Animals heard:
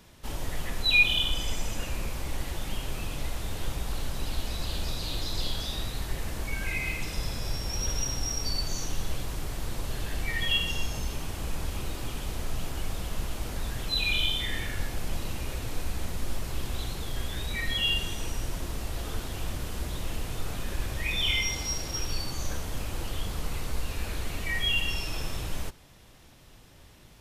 Black-throated Green Warbler, Eastern Wood pewee, Ovenbird, Wood Thrush